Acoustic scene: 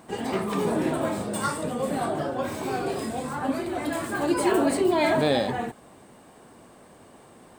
restaurant